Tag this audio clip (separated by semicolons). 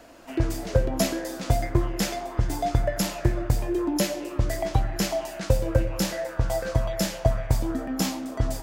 upbeat; funky; loop; groovy; happy